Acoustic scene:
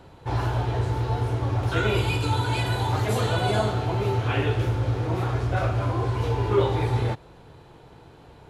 cafe